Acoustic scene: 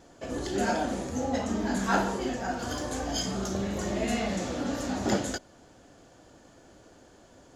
restaurant